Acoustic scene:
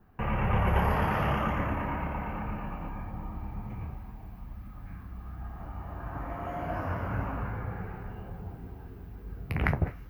residential area